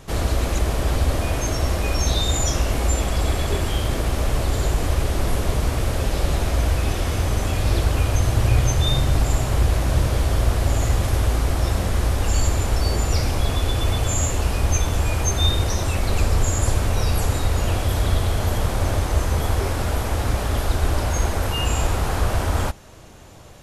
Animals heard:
Song Sparrow, unidentified bird